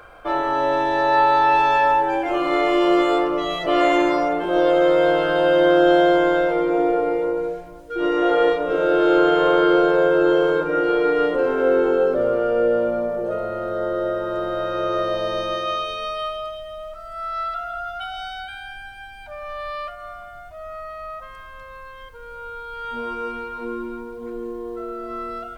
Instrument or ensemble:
wind octet